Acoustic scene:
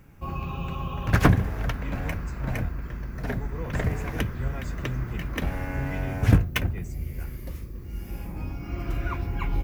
car